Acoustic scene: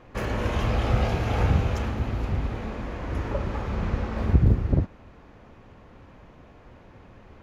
street